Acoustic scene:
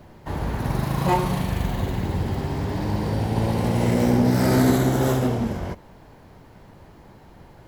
street